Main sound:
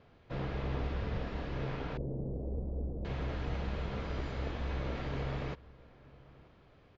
fan